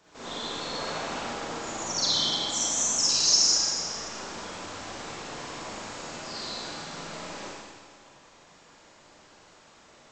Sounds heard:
bird vocalization and bird call and bird song, bird, wild animals, animal